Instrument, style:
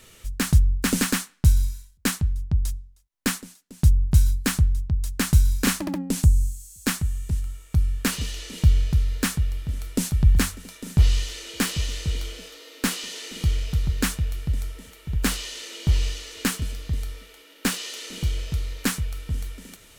drum kit, funk